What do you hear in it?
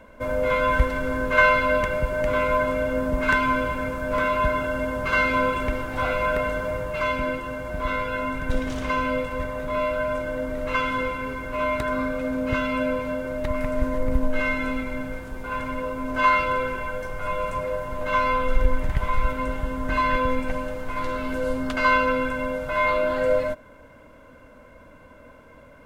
Son d'une cloche d'église dans une ville française (Strasbourg). Son enregistré avec un ZOOM H4NSP et une bonnette Rycote Mini Wind Screen.
Sound of a church bell in a french city (Strasbourg). Sound recorded with a ZOOM H4NSP and a Rycote Mini Wind Screen.